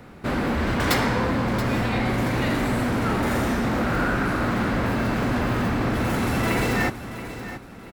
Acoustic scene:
subway station